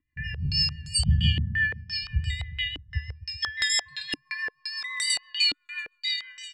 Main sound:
bell